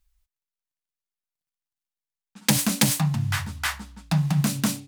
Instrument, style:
drum kit, neworleans